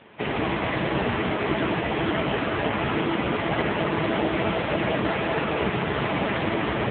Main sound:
fan